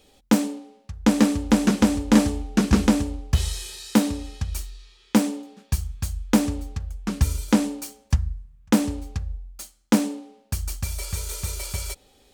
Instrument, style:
drum kit, funk